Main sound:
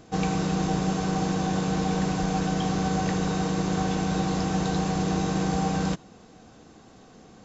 pump